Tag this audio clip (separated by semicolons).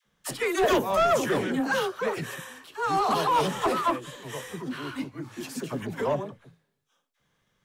spot; vocal